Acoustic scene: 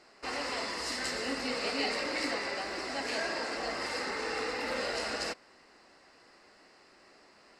subway station